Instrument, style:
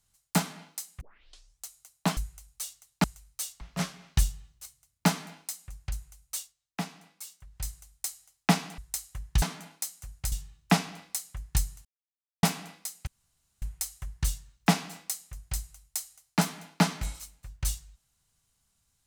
drum kit, rock